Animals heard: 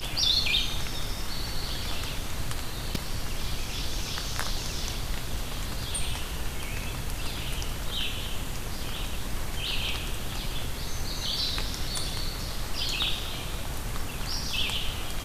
Black-throated Blue Warbler, Indigo Bunting, Ovenbird, Red-eyed Vireo